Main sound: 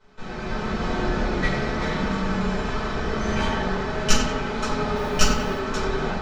valve